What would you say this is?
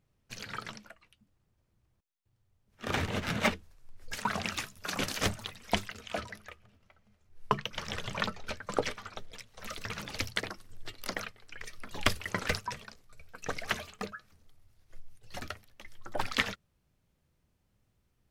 plastic gas container full heavy pickup scrape and slosh dry room2 busier sloshes
container, dry, full, gas, heavy, pickup, plastic, room, scrape, slosh